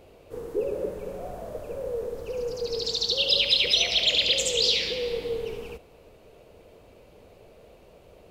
The typical sound of spring, or so I think. A chaffinch in town. Recorded in the middle of march, early in the morning, with the AT 835 ST microphone into the Shure FP-24 preamp and all that into a R-09HR recorder.
birdsond, spring, chaffinch, springtime, field-recording